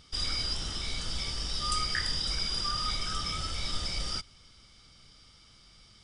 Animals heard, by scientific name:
Pithecopus azureus